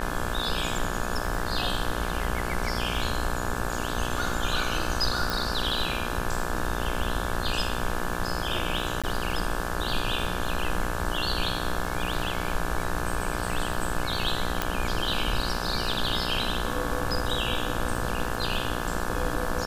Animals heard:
American Crow, Black-and-white Warbler, Hairy Woodpecker, Mourning Warbler, Red-eyed Vireo, Rose-breasted Grosbeak, Tufted Titmouse